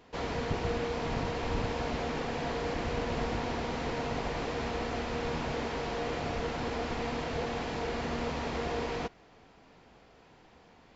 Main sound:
fan